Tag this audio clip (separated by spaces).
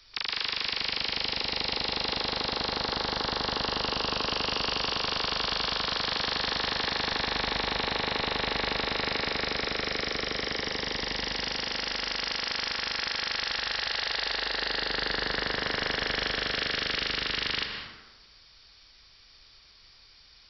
radio circuit FM bending media Broadcast lo-fi noise Sound-Effects